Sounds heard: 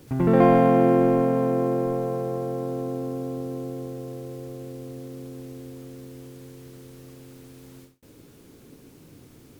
guitar, plucked string instrument, musical instrument, music